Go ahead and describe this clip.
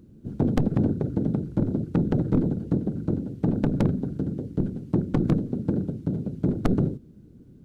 drum-like instrument. Sounds for your toolbox.
bits, fragments, lumps